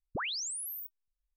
Sine wave sweep from 0 Hertz to 22.5 kilohertz generated in Audacity.